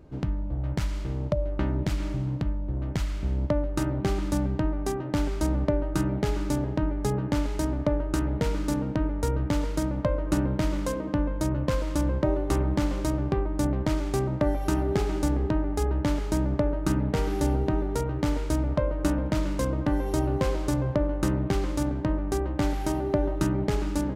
love technohouse & peace.
Synths: Ableton live,Silenth1,Massive,Synth1
rave, peace, loopmusic, synth, dance, electro, beat, sound, ambient, techno, love, bass, effect, sequence, trance, fx, loop, space, house, club, pad, melody, music, electronic, progression, technohouse